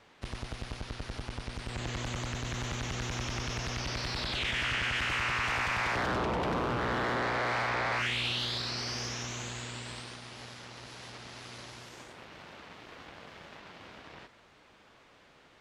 Radio Noise 6
Some various interference and things I received with a shortwave radio.
Radio, Radio-Static, Static, Interference